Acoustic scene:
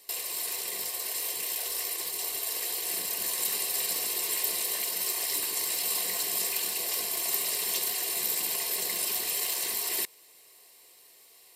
restroom